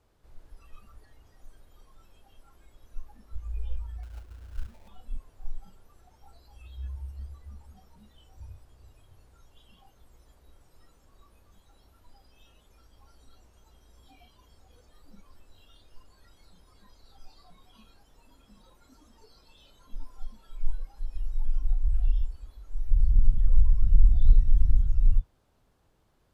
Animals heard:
Red-eyed Vireo